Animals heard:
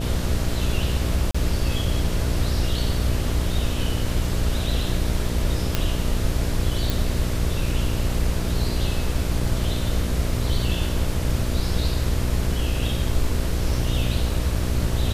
Red-eyed Vireo